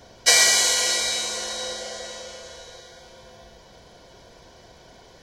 CrashVAR2MS4
1-shot, crash, crash-cymbal, DD2012, drums, stereo